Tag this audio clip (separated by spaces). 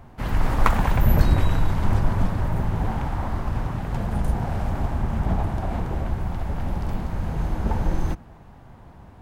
construction field-recording korea seoul traffic